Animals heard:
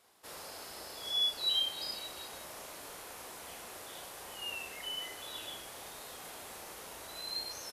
Hermit Thrush, Orange-crowned Warbler